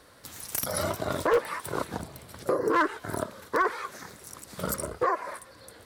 This is a very angry dog trying to start a fight. He gets close to the microphone a couple of times, which results in some distortion.